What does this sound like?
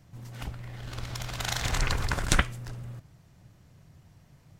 Turning many pages
Turning all the pages of a book in a few seconds.
all, book, every, page, pages, turn